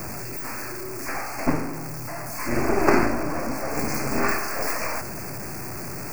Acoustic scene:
restroom